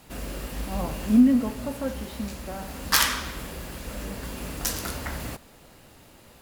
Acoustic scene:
restaurant